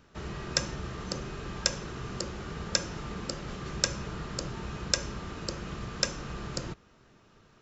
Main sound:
valve